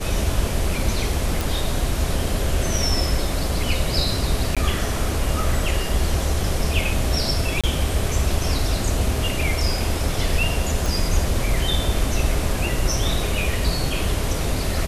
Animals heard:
Gray Catbird, Red-winged Blackbird